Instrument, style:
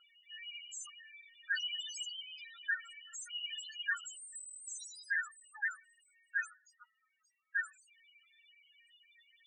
drum kit, funk